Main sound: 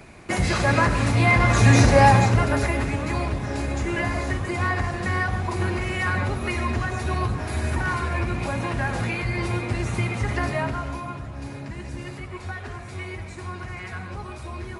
shout